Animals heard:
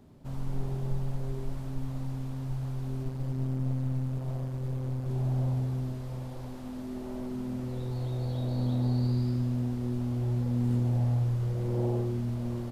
Black-throated Blue Warbler